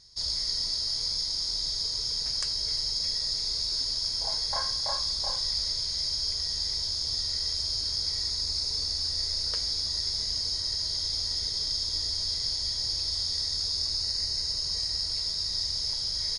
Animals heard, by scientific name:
Boana lundii